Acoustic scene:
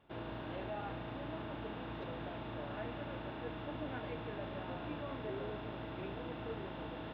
subway